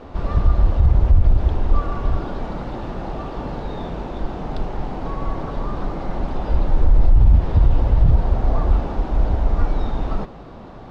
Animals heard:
Canada Goose